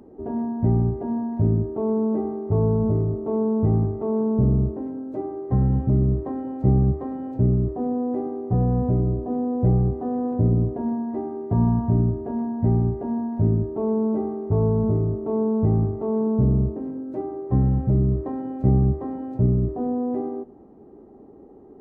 Dark loops 003 simple mix 80 bpm
80, 80bpm, bass, bpm, dark, loop, loops, piano